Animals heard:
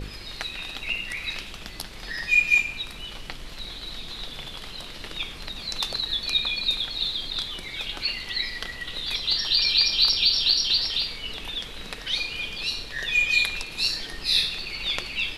Apapane, Hawaii Akepa, Hawaii Amakihi, Hawaii Creeper, Iiwi, Red-billed Leiothrix